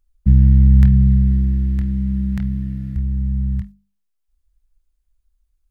Sample05 (acid-B- 6)
Acid one-shot created by remixing the sounds of